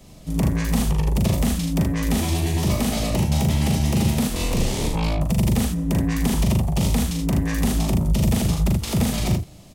Bloodburner (loop 1)
bass, compression, dubstep, electronic, Fruity-Loops, fx, hat, house, kick, limiter, perc, reverb, snare, synth